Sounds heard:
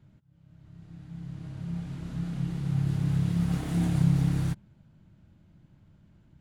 motorcycle, engine, motor vehicle (road), vehicle